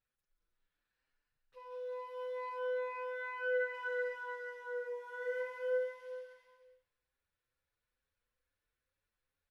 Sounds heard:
wind instrument and woodwind instrument, musical instrument, music